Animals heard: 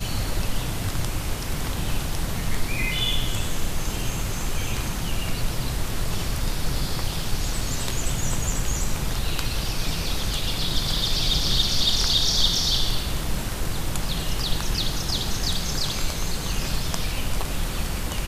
Black-and-white Warbler, Ovenbird, Wood Thrush